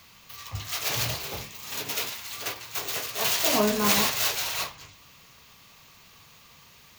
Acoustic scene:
elevator